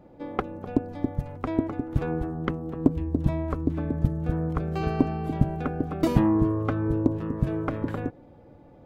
Keep At It loop
Recorded using Digitech JamMan Solo looping pedal. Electric/acoustic guitar and keyboard both plugged in. Layed down base track and then just played around, layering different tones.
slower paced. guitars meander through, playing off each other and the beat.
percussion, acoustic, original, loop, chill, guitar